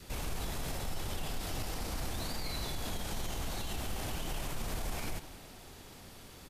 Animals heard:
Black-throated Blue Warbler, Eastern Wood pewee, Red-eyed Vireo, Veery